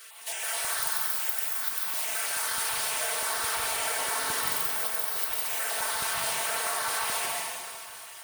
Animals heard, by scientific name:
Barbitistes obtusus